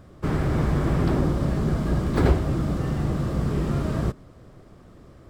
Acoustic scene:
subway